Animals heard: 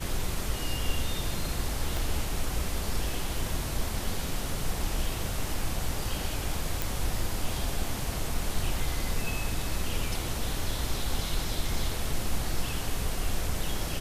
Hermit Thrush, Ovenbird, Red-eyed Vireo